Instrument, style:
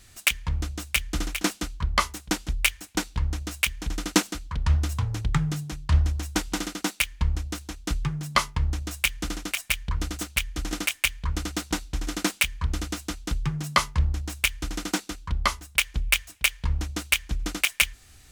drum kit, latin